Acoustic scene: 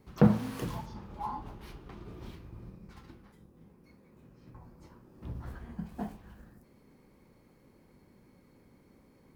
elevator